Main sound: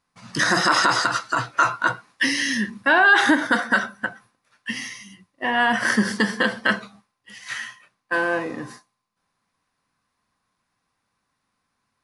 laughter